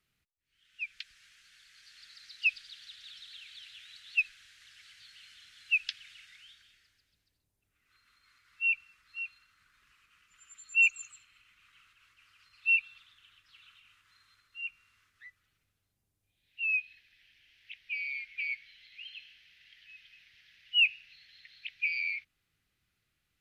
bird sound Pyrrhula pyrrhula